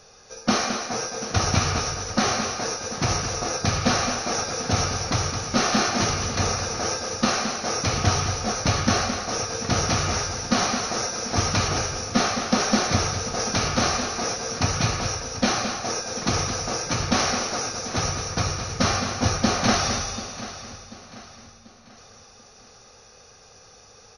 ELECTRONIC MONSTER BEAT
I recorded this on my Roland electronic patch 'Monster' right off the Roland cube monitors to my Yamaha Pocketrak recorder. Thanks. :^)
Beat, Drums, Electronic, Rock, Roland, TD7